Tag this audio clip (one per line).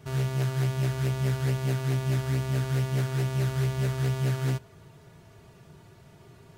bass
dubstep
sub